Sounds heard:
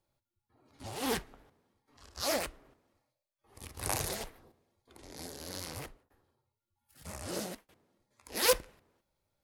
zipper (clothing), domestic sounds and home sounds